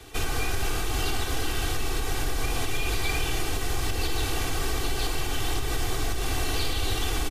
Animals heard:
American Goldfinch, Red-eyed Vireo, Tufted Titmouse